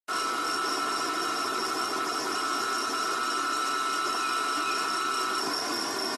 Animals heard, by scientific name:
Magicicada septendecim